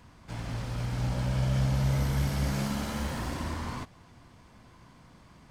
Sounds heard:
motorcycle, motor vehicle (road), vehicle